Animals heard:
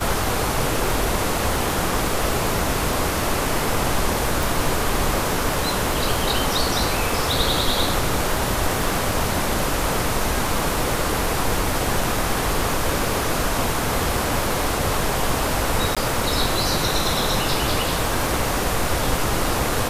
Fox Sparrow